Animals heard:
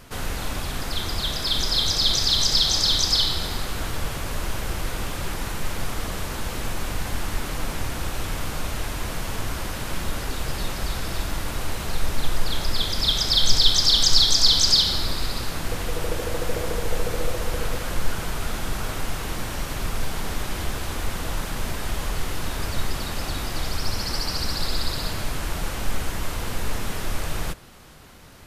Ovenbird, Pileated Woodpecker, Pine Warbler